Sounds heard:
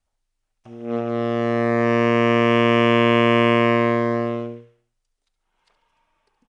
wind instrument and woodwind instrument, musical instrument, music